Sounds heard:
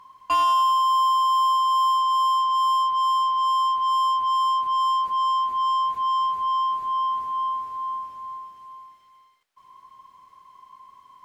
wind chime, chime, bell